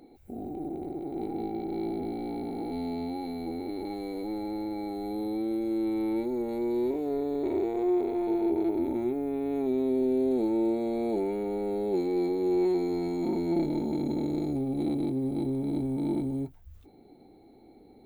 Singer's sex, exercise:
male, scales